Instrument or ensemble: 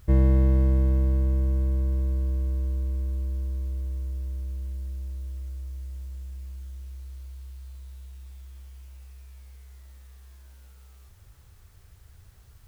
fm piano